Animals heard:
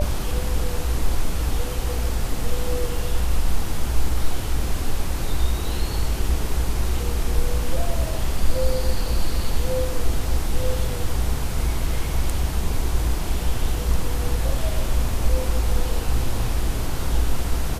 Eastern Wood pewee, Mourning Dove, Pine Warbler